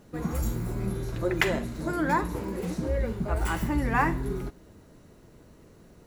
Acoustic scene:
restaurant